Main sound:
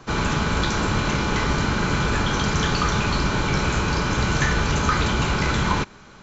pump